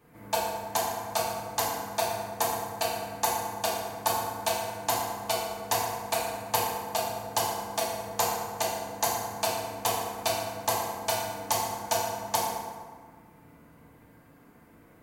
Käkikello, kello, tikitys / Cuckoo clock in a room, ticking
Käkikello, kello käy, tikittää huoneessa.
Paikka/Place: Suomi / Finland / Nummela
Aika/Date: 01.01.1992